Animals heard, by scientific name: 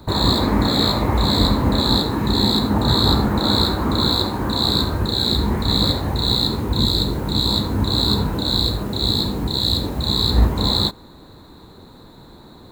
Eumodicogryllus bordigalensis